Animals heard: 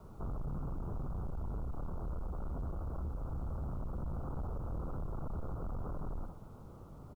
Eastern Wood pewee, Hermit Thrush